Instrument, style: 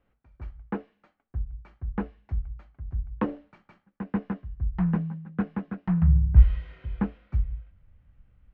drum kit, rock